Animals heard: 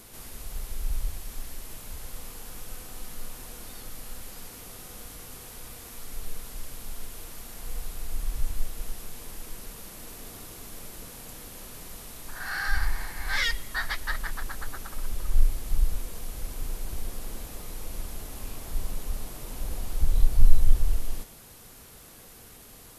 Erckel's Francolin, Eurasian Skylark, Hawaii Amakihi